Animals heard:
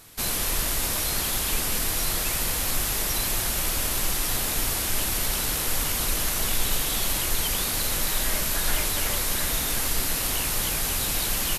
Erckel's Francolin, Eurasian Skylark